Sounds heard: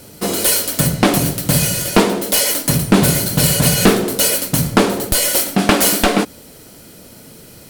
drum, drum kit, percussion, musical instrument, music